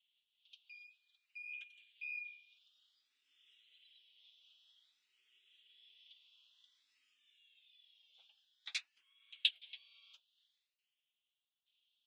closing tailgate
sound of automatic minivan tailgate closing